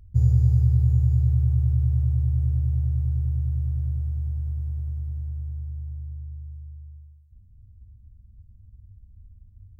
Deep Synthetic Gong.
Realized by JCG 2016